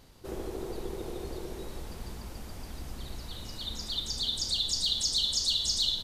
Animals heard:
Ovenbird, Pileated Woodpecker, Winter Wren